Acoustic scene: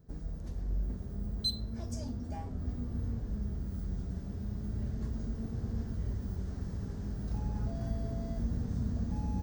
bus